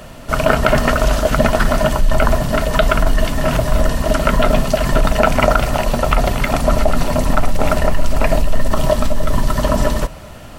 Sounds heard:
boiling, liquid